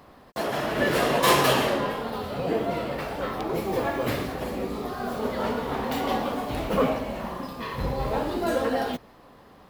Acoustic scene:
crowded indoor